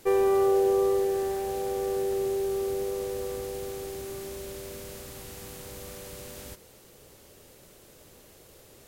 Tape Piano 19
Lo-fi tape samples at your disposal.
collab-2, Jordan-Mills, lo-fi, lofi, mojomills, piano, tape, vintage